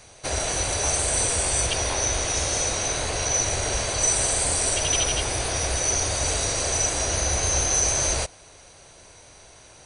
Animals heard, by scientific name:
Scinax rizibilis